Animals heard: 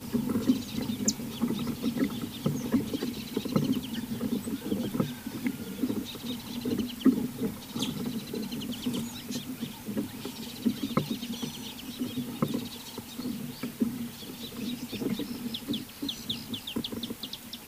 Scarlet-chested Sunbird